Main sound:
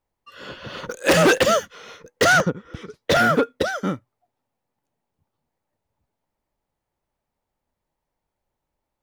cough